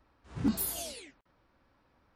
I created these sound FX using my Yamaha PSR463 Synthesizer, my ZoomR8 portable Studio, Guitars, Bass, Electric Drums and Audacity.